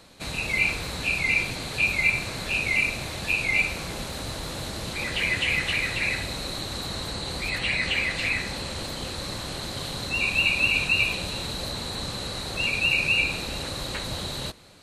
A Mocking bird that has his days turned around. I recorded this at 3:30 am. He thinks the night light is the sun, soooo he chirps ALL FREAKIN' NIGHT! lol
bird, mocking